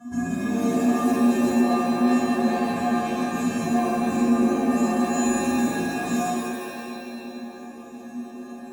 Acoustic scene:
restaurant